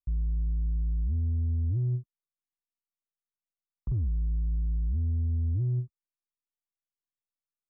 LS TM BASSLOOP 030 125 Am
house, techno, minimal